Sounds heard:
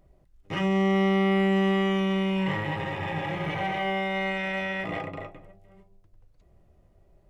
bowed string instrument, musical instrument, music